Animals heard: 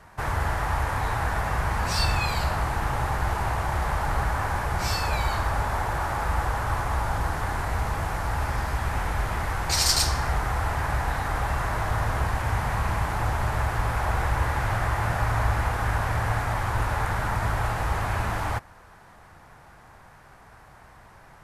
Gray Catbird